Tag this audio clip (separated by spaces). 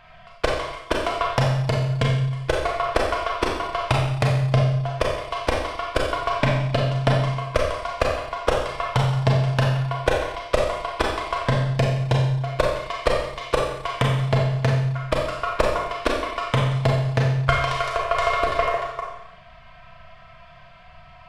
rhythms hand-percussion drums